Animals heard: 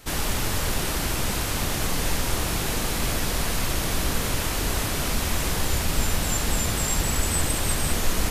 Golden-crowned Kinglet